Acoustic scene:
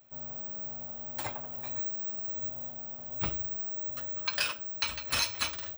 kitchen